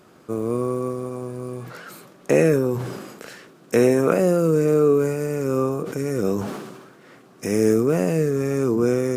Brazilian Dream
Recorded on October 14, 2014. I had a dream that I was in a huge stadium in Brazil and a band with three women were singing on stage - and this is the chorus from the song, which I recorded in my voice on my iPhone as soon as I woke up.